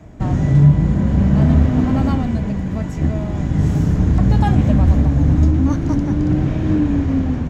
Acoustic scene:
bus